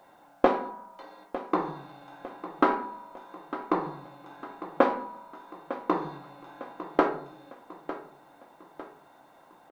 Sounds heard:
snare drum, drum, percussion, musical instrument, music